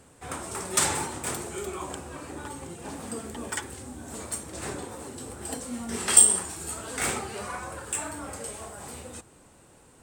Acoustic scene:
restaurant